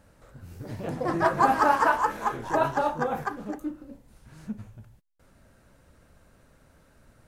Small group of people laughing 1
Small group of people chuckling.
Recorded with zoom h4n.
chuckle, female, group, human, laugh, laughing, laughs, male, people